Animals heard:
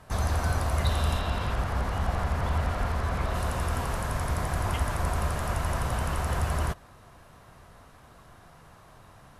Northern Flicker, Red-winged Blackbird, Swamp Sparrow